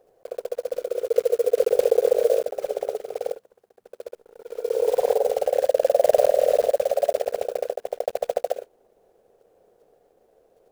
Frogs Croaking 3
A stereo field-recording of several frogs (Rana temporaria) croaking at the beginning of the mating season.Recorded closely at night so there are no birds present. Zoom H2 rear on-board mics.
xy, rana-temporaria, field-recording, croak, croaking, frogs, plop, pond, stereo